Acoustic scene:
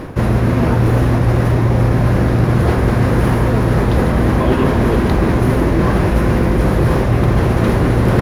subway